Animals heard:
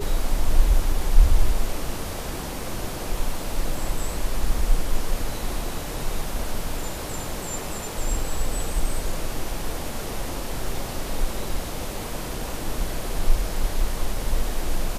Golden-crowned Kinglet, Mountain Chickadee